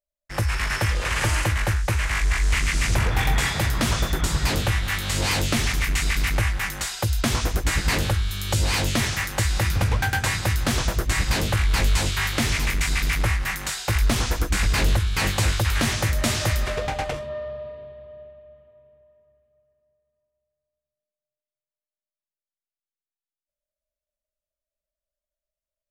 Dubstep Logo 2
A 30 second dubstep/robostep hard hitting ident
Composed in Ableton
-Julo-
intro, outro, heavy, dubstep, music, ident, logo, robostep, short